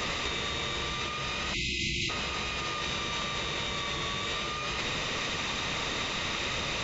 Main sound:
pump